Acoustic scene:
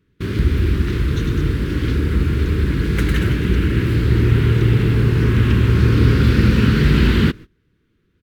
residential area